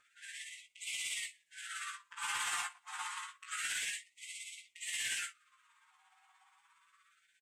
A stereo recording of bellows being pumped. Rode NT4 > FEL battery pre-amp > Zoom H2 line in.
bellows, hiss, air-pump, valves, pump, stereo, xy, air